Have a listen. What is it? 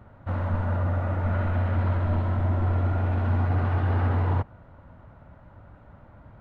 Road Train on the Tanami Track
This was recorded on a quiet, still night on the Tanami Track.